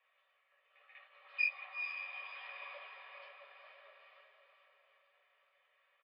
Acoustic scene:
elevator